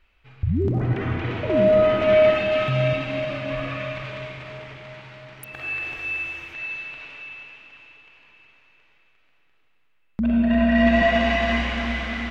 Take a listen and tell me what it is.
Abstract Sounds A - A MakeNoise Morphagene Reel
abstract, ambient, atmosphere, atmospheric, avant-garde, dark, electronic, generative, make-noise, makenoise, mgreel, micro-sound, microsound, morphagene, musique-concrete, mysterious, reel, sounds, strange, tonalities, weird